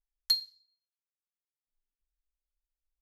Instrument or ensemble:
xylophone